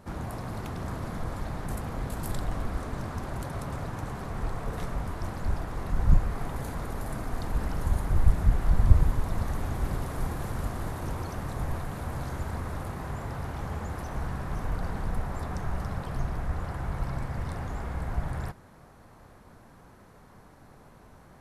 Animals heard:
Black-capped Chickadee